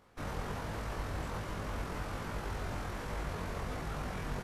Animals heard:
Yellow-backed Oriole